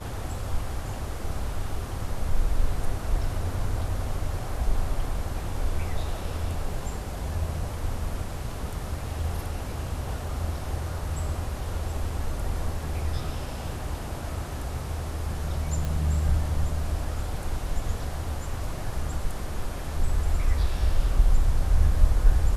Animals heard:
Black-capped Chickadee, Red-winged Blackbird